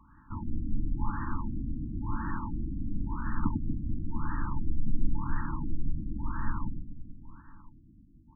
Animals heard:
Eurasian Skylark, Hawaii Amakihi, Warbling White-eye